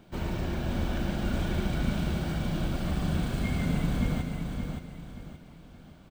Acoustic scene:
residential area